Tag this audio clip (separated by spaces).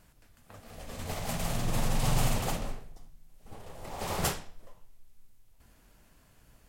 close closing gete open opening shutter